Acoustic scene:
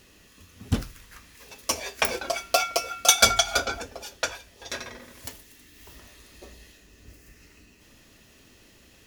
kitchen